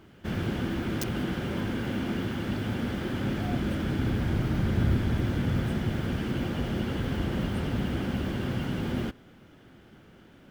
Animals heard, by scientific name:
Leptophyes punctatissima